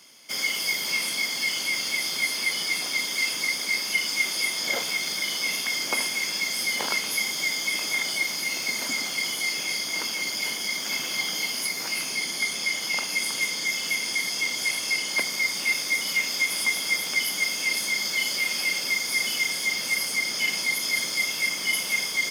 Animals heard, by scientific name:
Mecopoda elongata